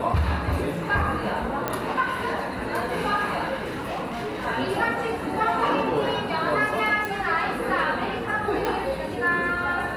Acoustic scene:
cafe